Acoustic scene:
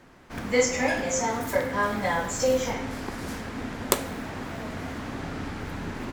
subway station